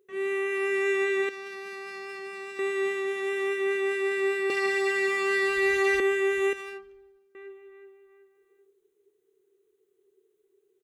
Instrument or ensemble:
cello